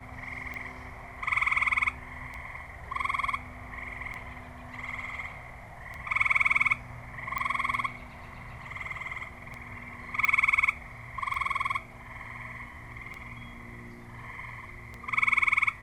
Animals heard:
American Robin